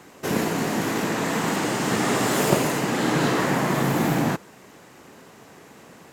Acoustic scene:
street